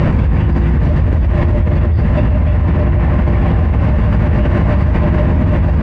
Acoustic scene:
bus